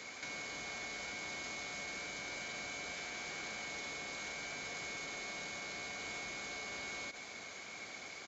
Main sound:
pump